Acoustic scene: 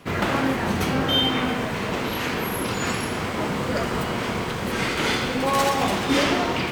subway station